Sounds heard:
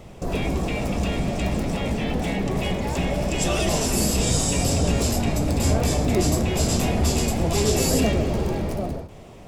crowd, human group actions